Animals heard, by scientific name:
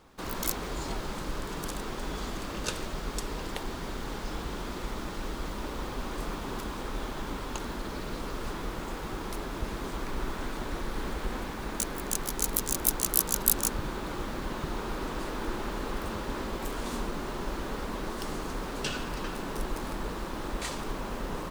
Dociostaurus jagoi